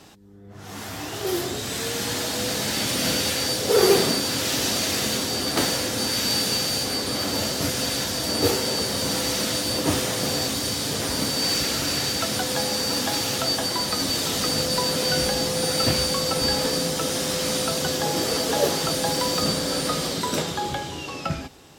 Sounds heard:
footsteps, phone ringing, vacuum cleaner